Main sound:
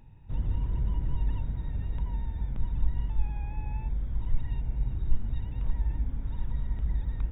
mosquito